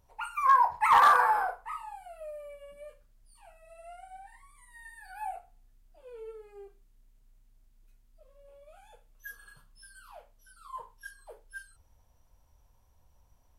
Jake the puppy
My 8 week old pup throwing a fit because I walked out of the room for about 5 seconds.
animals, cry, dog, howl, puppy, yelp